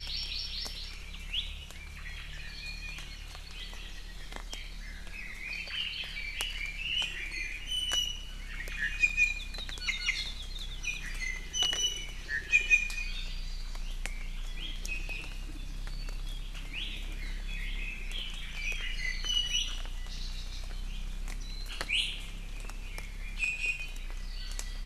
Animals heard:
Apapane, Hawaii Amakihi, Iiwi, Red-billed Leiothrix, Warbling White-eye